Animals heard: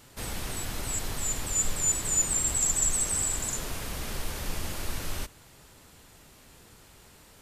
Golden-crowned Kinglet, Mountain Chickadee